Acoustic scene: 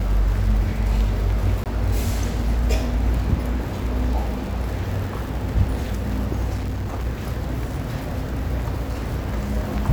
subway station